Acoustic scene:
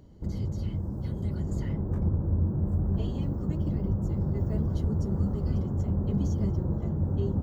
car